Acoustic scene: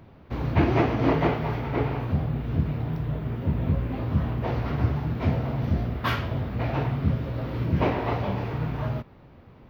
cafe